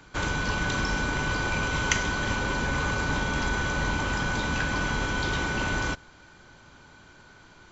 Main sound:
pump